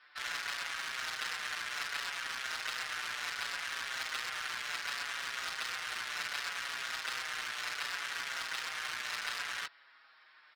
Static noise sound effect.
Noise, Sizzle